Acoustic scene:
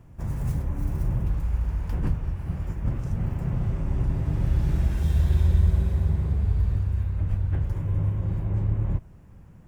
bus